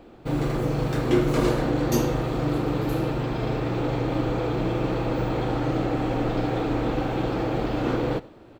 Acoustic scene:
elevator